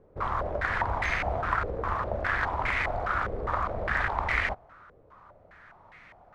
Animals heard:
Hairy Woodpecker